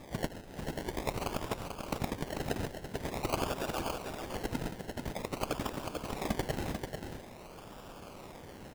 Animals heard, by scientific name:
Ephippiger ephippiger